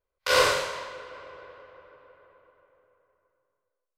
An accent sound for when attention-requiring events happen to make the player react in Super Sun Showdown. Recorded slapping a magazine on my legs in an echoing room with Zoom H2. Edited with Audacity.